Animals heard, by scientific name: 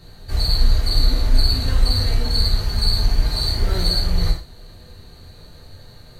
Gryllus pennsylvanicus